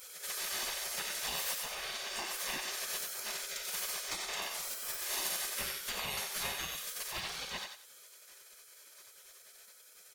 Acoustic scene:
restaurant